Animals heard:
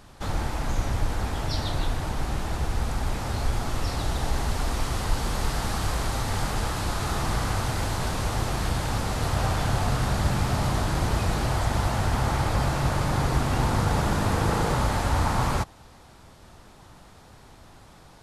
American Goldfinch, Gray Catbird